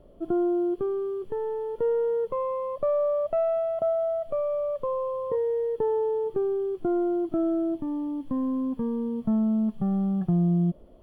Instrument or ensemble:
electric guitar